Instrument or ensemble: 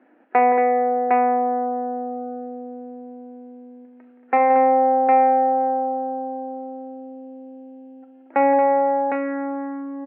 electric guitar